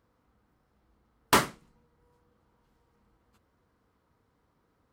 balloon pop 01
balloon, bang, explode, pin, pop